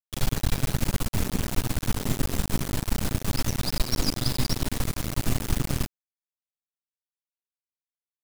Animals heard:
Common Yellowthroat, Golden-crowned Kinglet, Hermit Thrush